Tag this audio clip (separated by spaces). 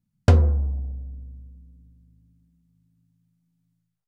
bit erkan hard kick medium soft